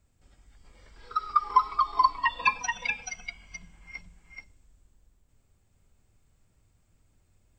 ghostly tickles
Guitar strings plucked, edited and effected with Garageband.
haunted, tickles, creepy, ghost, weird, wind, horror, paranormal, surreal, airy, ASMR, air, wet, guitar, tickle, goosebumps, atmosphere, ambient, ethereal, phantom